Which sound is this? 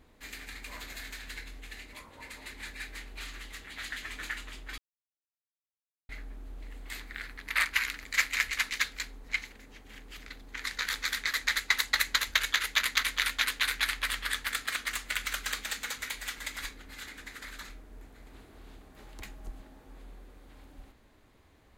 experiment-no1
Audible replication of Zuccarelli's holophony (realistic sound localization) - "matchbox shaker". Although this recording should be listened with headphones (binaural method), at the end - the "vertical axis" movement is perceivable even with one earphone. This shows how easy it's to achieve certain results, without expensive equipment and with proper understanding.
shaker, axis, binaural, realistic, spatial, vertical, holophony, effect